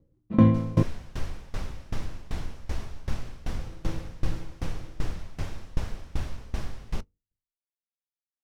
used TAB: 01230x(eBGDAE)
am, chord, minor